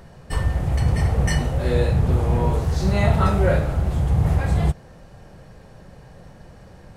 0396 Subway over restaurant
Subway over the restaurant. People talking in Japanese. Cutlery.
20120807
subway, cutlery, japan, field-recording, tokyo, restaurant, japanese